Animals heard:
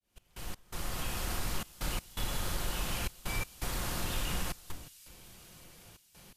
Red-eyed Vireo